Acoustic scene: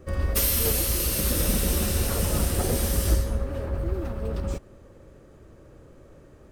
bus